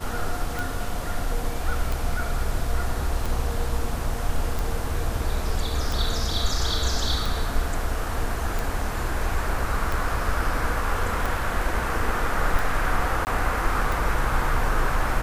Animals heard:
American Crow, Ovenbird